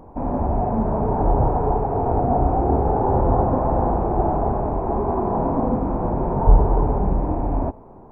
This is actually a recording of me moving around a can of seltzer on a table slowed down 3 octaves.
Recorded on January 15th, 2022.